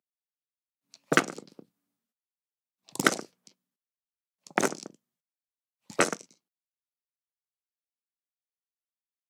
Dice (6) slam on felt
The name describes what it is: eg. Dice (3) in cup on table = Three dice are put in a cup which stands on a table.
The sounds were all recorded by me and were to be used in a video game, but I don't think they were ever used, so here they are. Take them! Use them!
foley, yatzy, dice, game, die